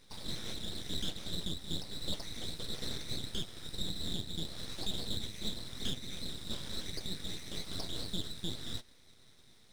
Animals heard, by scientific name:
Boana bischoffi, Boana leptolineata, Scinax perereca